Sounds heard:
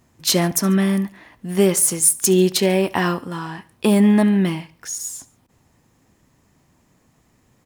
female speech and woman speaking, speech, human voice